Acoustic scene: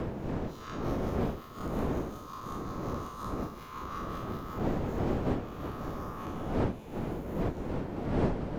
restroom